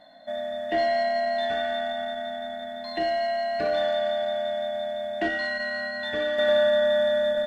Well, well bell